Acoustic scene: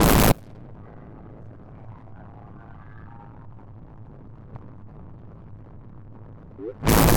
residential area